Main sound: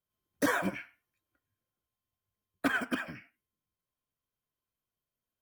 cough